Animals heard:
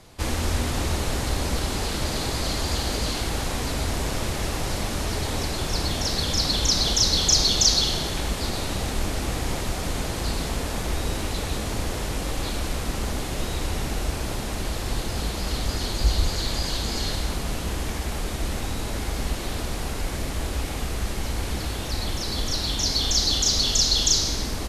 Eastern Wood-Pewee, Ovenbird, unidentified bird